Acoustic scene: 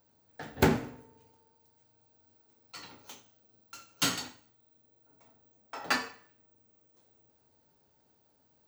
kitchen